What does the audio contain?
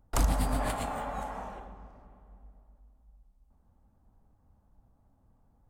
Heavily relying on granular synthesis and convolution